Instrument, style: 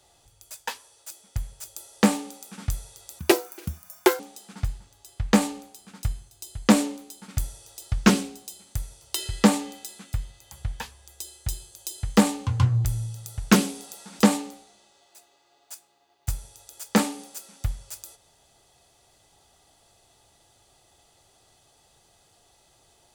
drum kit, rock